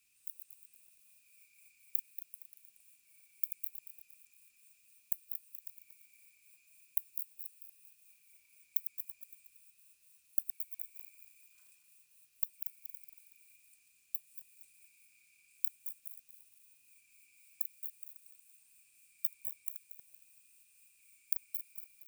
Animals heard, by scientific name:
Leptophyes laticauda